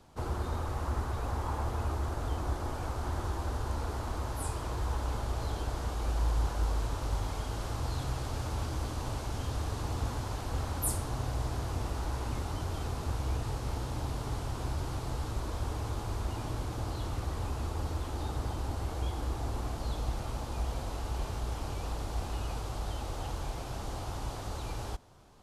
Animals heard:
American Robin